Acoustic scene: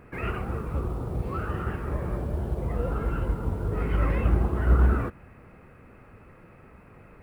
residential area